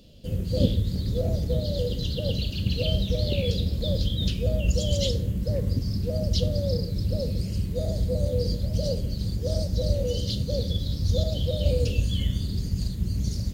Birds in forest
birds forest spring bird nature field-recording birdsong